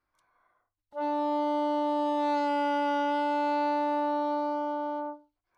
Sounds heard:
wind instrument and woodwind instrument, musical instrument, music